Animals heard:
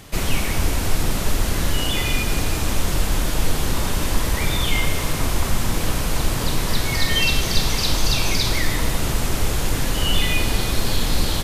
Ovenbird, Rose-breasted Grosbeak, Wood Thrush